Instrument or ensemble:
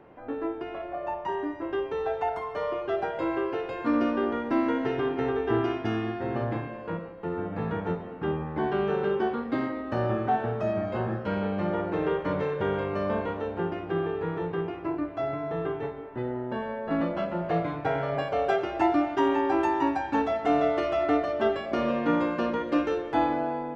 solo piano